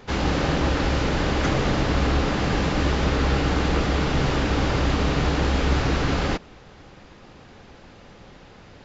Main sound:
fan